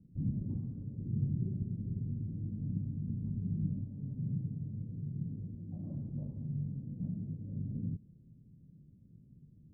Recorded in a cafe in a large Victorian room